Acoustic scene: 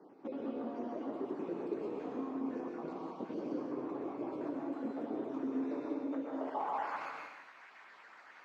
subway station